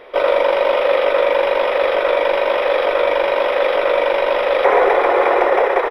TRACTOR START
Old agriculture engine recoded with zoom
engine, tractor, sound-museum, machine, motor, old